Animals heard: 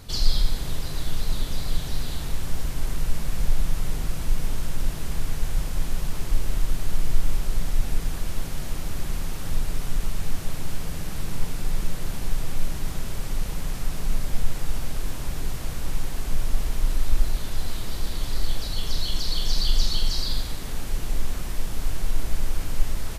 Ovenbird